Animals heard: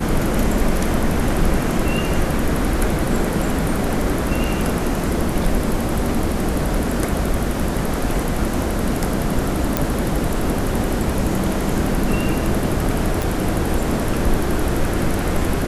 Tufted Titmouse